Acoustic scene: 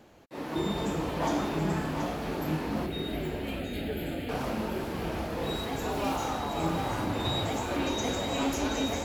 subway station